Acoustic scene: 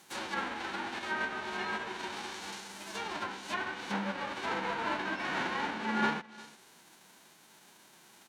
cafe